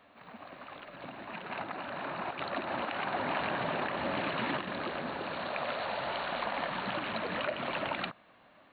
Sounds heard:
waves and surf, ocean, water